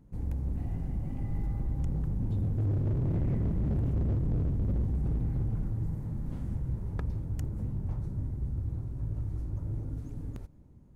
so delta
Sound recorded in the framework of the workshops "El Delta del Llobregat sona" Phonos - Ajuntament del Prat - Espais Naturals Delta.
Aquesta es una altra gravació de les diferents aus que es poden trobar al delta del riu Llobregat.
airplane, birds, Deltasona, river, wind